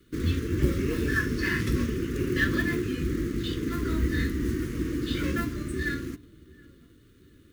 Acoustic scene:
subway